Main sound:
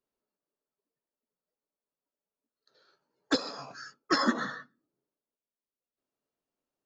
cough